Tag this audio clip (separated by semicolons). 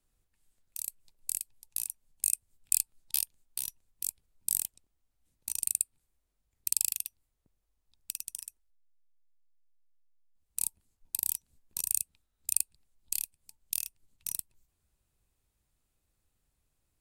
Panska; screwdriver; CZ; Pansk; Czech